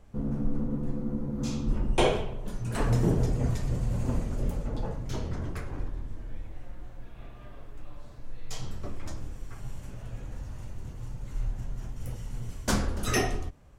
Elevator ascending two floors, no peaking, walla outside of elevator
Elevator ascending two floors. No peaking, but some extraneous walla when the doors open. Recorded at Shelby Hall, The University of Alabama, spring 2009.